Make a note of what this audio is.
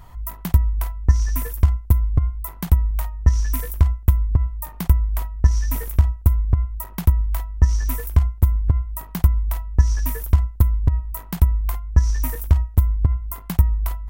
An extremely peculiar beat I made in Hydrogen drumstation. Detuned and randomly-pitched claves and cowbells behind a minimalistic beat. A surreal beat.